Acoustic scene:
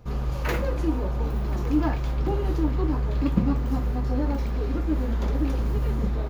crowded indoor